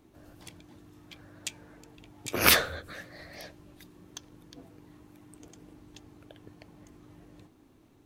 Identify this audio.
08 Radica 20Q Game
This is a recording of a Radica 20Q game. It was recorded at home using a Studio Projects C1.